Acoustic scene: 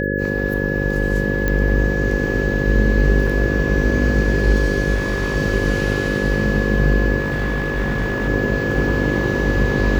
street